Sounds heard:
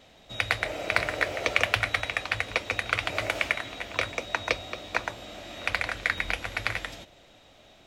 keyboard typing, vacuum cleaner